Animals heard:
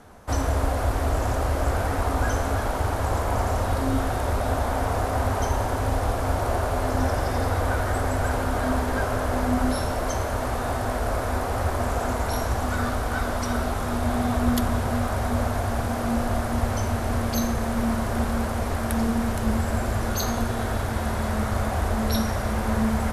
American Crow, Black-capped Chickadee, Downy Woodpecker, Hairy Woodpecker